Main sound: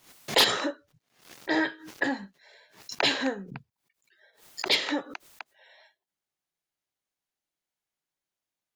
cough